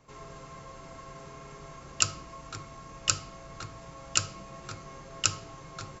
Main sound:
valve